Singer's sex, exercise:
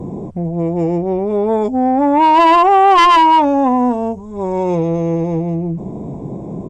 male, scales